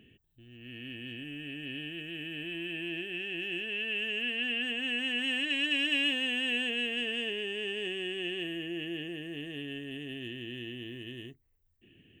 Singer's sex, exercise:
male, scales